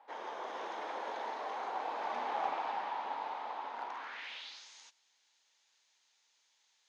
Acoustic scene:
residential area